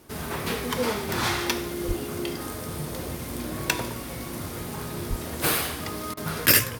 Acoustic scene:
restaurant